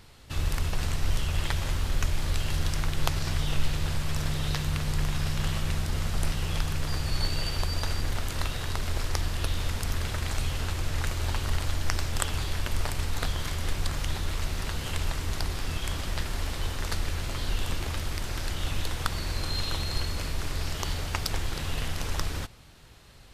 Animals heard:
Broad-winged Hawk, Red-eyed Vireo